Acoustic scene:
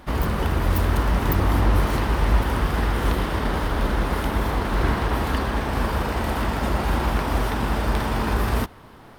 residential area